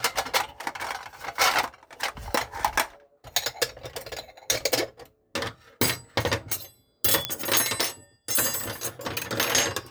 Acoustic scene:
kitchen